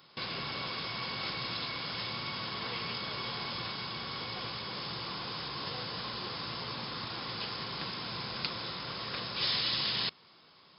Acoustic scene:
subway